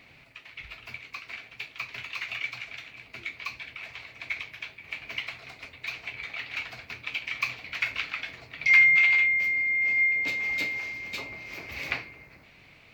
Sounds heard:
keyboard typing, phone ringing